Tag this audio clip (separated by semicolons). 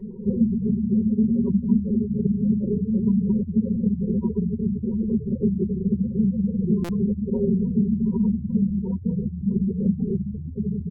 ambiental; batucada; calle; chile; comerciante; crowd; educacion; exterior; gente; marcha; nacional; paro; people; protest; protesta; santiago; street; strike; voces